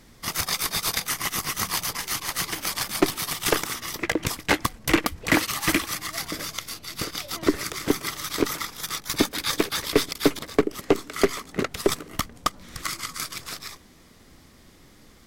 SonicSnap SASP PolJoanEulalia
Field recordings from Santa Anna school (Barcelona) and its surroundings, made by the students of 5th and 6th grade.
5th-grade, spain, sonicsnaps, cityrings, santa-anna